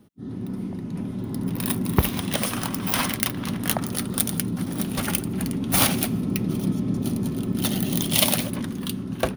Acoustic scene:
kitchen